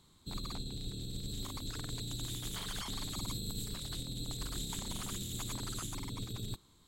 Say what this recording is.
Sounds that I recorded from machines such as tyre alignments, hydraulic presses, drill presses, air compressors etc. I then processed them in ProTools with time-compression-expansion, reverberation, delays & other flavours. I think I was really into David Lynch films in 2007 when I made these...
field, processed, recording